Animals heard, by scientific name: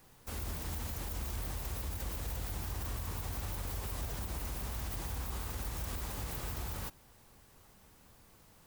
Chorthippus apricarius